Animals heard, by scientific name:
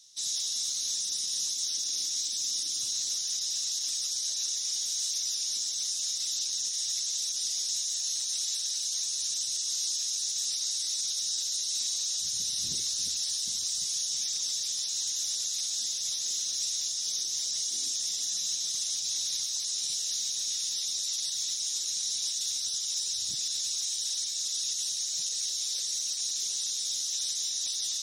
Psaltoda plaga